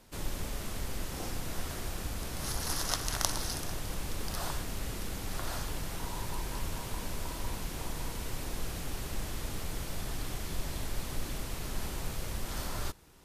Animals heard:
Yellow-bellied Sapsucker